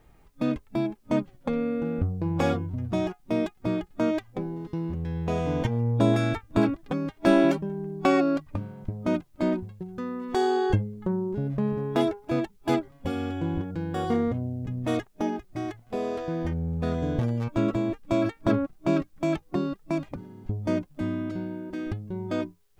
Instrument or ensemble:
acoustic guitar